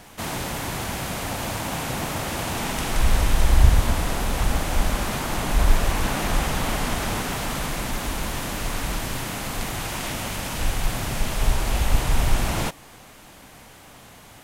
leaves-penyfridd
Ruined cottage, North Wales. A sycamore tree covers almost all of what used to be the yard, and the branches hang down to about head-height. Late spring, and the leaves are new. When the wind blows through them the whispering sound seems to surround you.